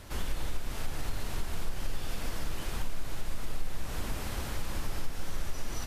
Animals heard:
Black-throated Green Warbler